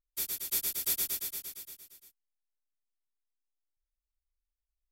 sneezing-hat
"25703 Walter Odington Sneezing Hat" used in a loop with some delay/reverb.
I don't know how to credit a "remix" on here...
sound-effect, shaker, loop, processed, hi-hat